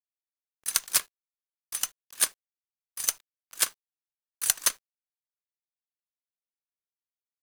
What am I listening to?
Gun Cocking Sound
A sound that I recorded from a friend's replica M14 SOCOM rifle. Sounds pretty real!
rifle, reload, pistol, metal, load, ammo, gun, pump, shot, shotgun, ammunition, cock